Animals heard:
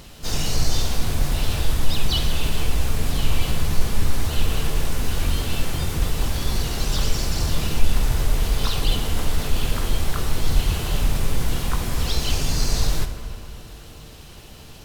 Chestnut-sided Warbler, Hermit Thrush, Red-eyed Vireo